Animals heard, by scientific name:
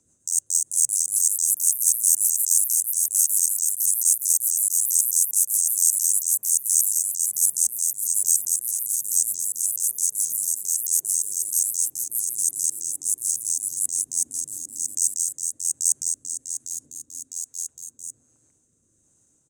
Diceroprocta texana